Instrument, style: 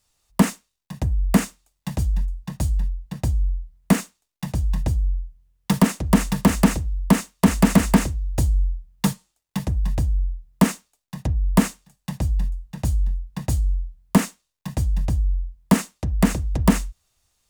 drum kit, hiphop